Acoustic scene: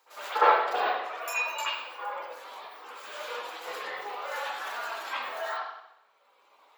cafe